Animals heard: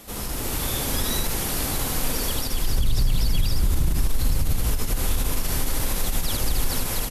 Eurasian Skylark, Hawaii Amakihi